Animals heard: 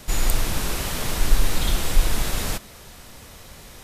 Golden-crowned Kinglet, Western Tanager